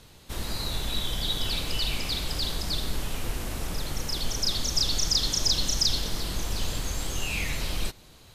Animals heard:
Black-and-white Warbler, Ovenbird, Red-eyed Vireo, Veery